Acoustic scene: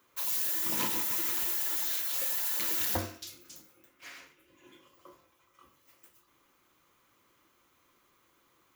restroom